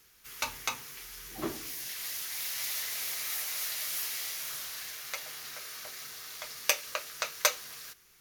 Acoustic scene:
kitchen